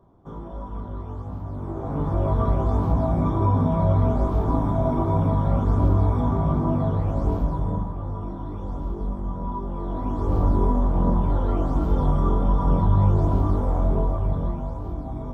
CWD LT solace intro
space, drone, sci-fi, soundscape, dark, ambience, ambient, science-fiction, fx, melancholic, atmosphere, sfx, deep, cosmos, pad, epic